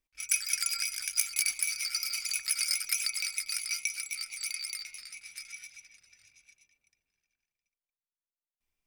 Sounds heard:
rattle